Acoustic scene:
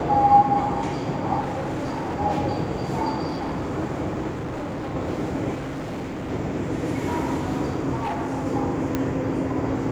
subway station